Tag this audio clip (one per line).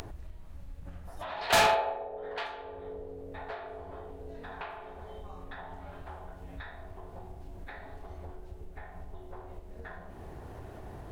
Copper
cylinder
Imperial
sound
The